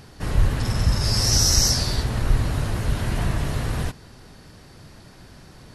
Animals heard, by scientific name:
Magicicada cassini